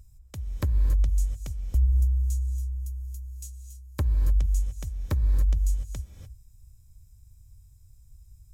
On Road mini beat 1
thump, drum, rap, thumping, hip-hop, piano